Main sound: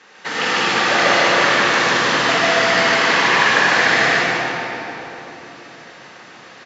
pump